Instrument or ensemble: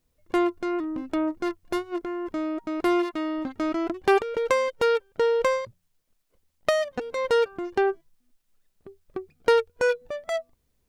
acoustic guitar